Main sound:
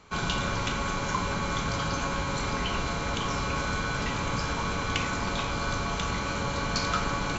pump